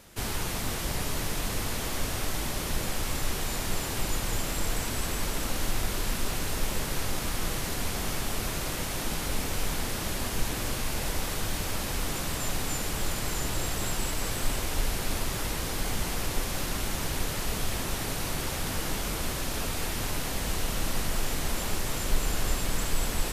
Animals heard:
Golden-crowned Kinglet